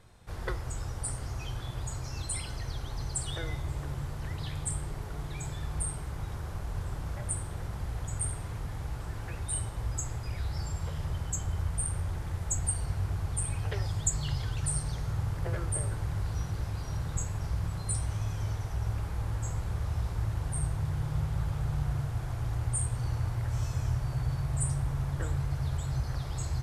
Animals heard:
Common Yellowthroat, Gray Catbird, Song Sparrow, unidentified bird